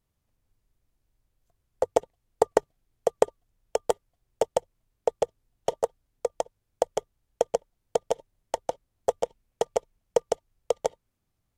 Sound of a horse galloping made with two paper cups.
This sound clip was recorded using the LAB (Learning Audio Booth)
horse, trotting